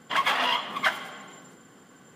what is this
Metal door opening with a creepy, creaky sound.
mechanical, door, creak